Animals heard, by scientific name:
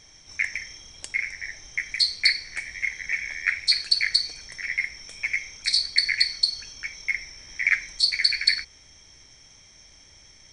Dendropsophus nanus, Leptodactylus podicipinus, Pithecopus azureus